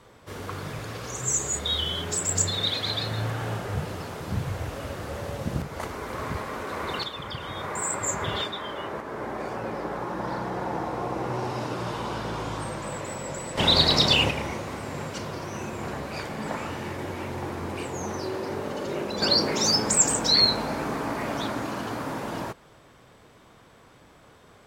Blackbird possibly
I didn't see which bird this was as I was recording a video and kept the clip for this audio. I have cut the volume of a passing car. The bird singing maybe a blackbird, possibly blue tit, robin comes to mind or a starling which do imitate other birds.
off-video, March, morning, rural-garden, field-recording, South-Yorkshire